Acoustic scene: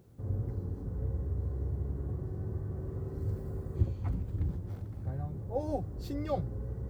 car